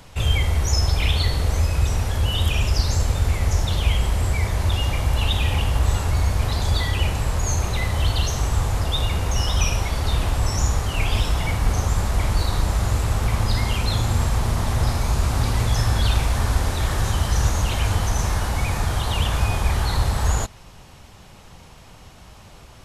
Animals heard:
Gray Catbird